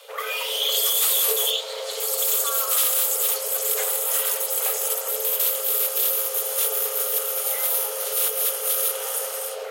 Coho - Milk Steamer
This is a recording of the milk steamer/frother at the Coho at Stanford. I recorded this with a Roland Edirol.
aip09, cafe, coffee, froth, frother, latte, liquid, milk-steamer